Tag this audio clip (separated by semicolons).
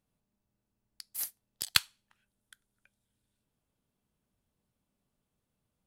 can; opening; soda